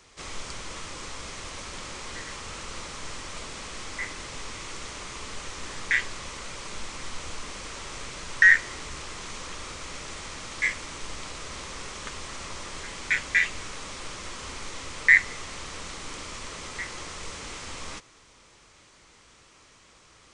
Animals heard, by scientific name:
Boana bischoffi